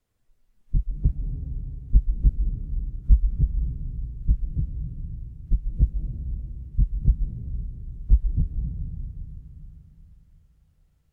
Heart Beating
A steady heartbeat.